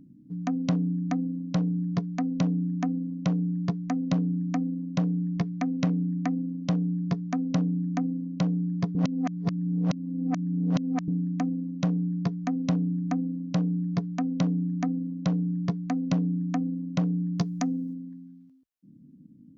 maadal-general-00
Example of a rhythm using maadal instrument.
Adjust your tempo.
drum, maadal